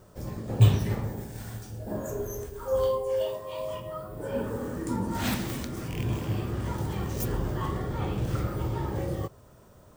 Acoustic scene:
elevator